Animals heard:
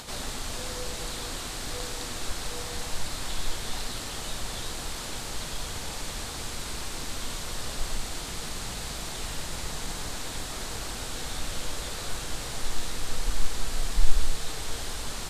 Mourning Dove, Purple Finch